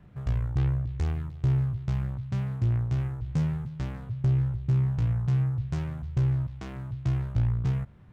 This is a sequence made from a bass stab that came from a Future Music Sound CD (free rights) then effected in free tracker program, Jeskola Buzz. Recorded at C2 44kh stereo ~ Enjoy :)